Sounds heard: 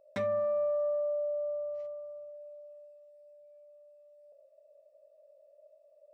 acoustic guitar, guitar, plucked string instrument, musical instrument, music